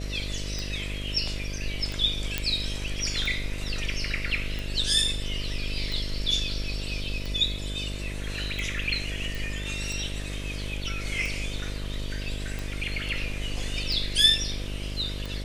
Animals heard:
Apapane, Hawaii Amakihi, Iiwi, Omao